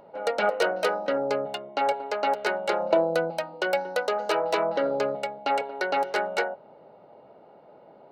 130BPM
Ebm
16 beats
Logic, Synth, Sculpture